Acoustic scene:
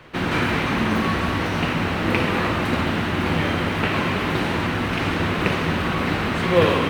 subway station